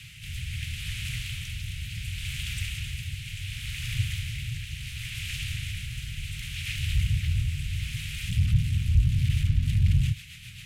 rain distant thunder porch interior 2
light-rain, interior, rain, porch, trickle, distant-thunder, storm